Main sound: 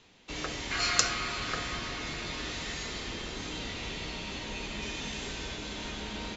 valve